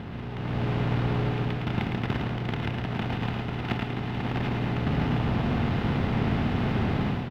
cassette open
Unwrapping a shrink wrapped cassette.
packaging, cellophane, unwrapping, plastic, crinkle, cassette